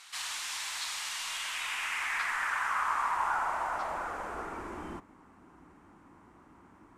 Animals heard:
American Crow, Hermit Thrush, Unknown